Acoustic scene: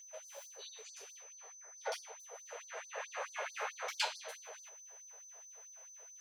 elevator